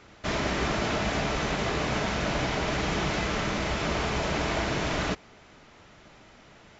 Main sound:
fan